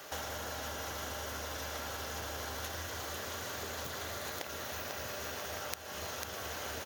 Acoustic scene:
residential area